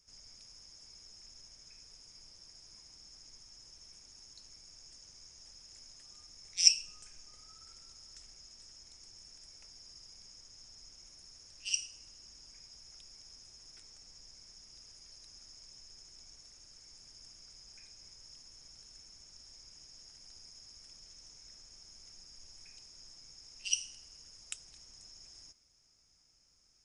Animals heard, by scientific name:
Dendropsophus minutus, Leptodactylus podicipinus